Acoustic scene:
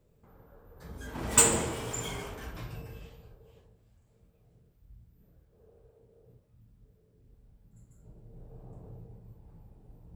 elevator